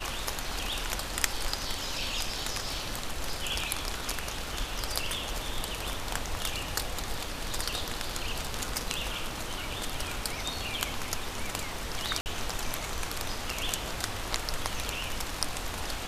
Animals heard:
American Crow, Ovenbird, Red-eyed Vireo, Yellow-rumped Warbler